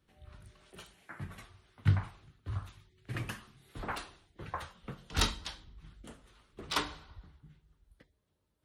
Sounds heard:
bell ringing, door open close, footsteps